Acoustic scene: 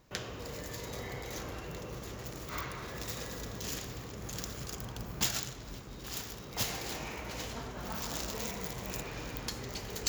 subway station